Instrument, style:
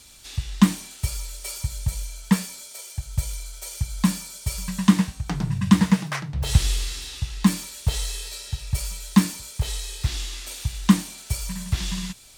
drum kit, hiphop